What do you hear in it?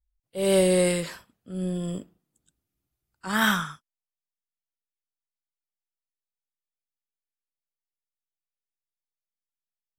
eh hmm ha sr
audio, dialogue, homework